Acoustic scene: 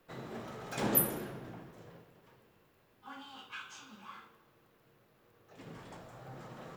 elevator